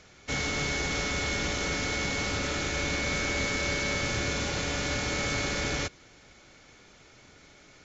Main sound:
pump